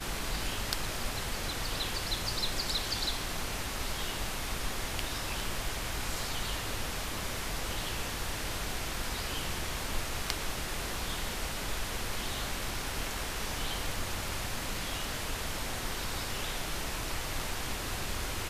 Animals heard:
Ovenbird, Red-eyed Vireo